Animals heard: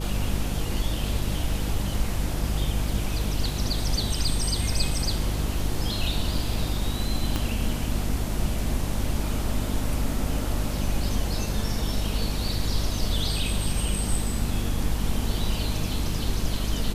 American Robin, Black-throated Blue Warbler, Blackpoll Warbler, Eastern Wood pewee, Indigo Bunting, Ovenbird, Red-eyed Vireo, Wood Thrush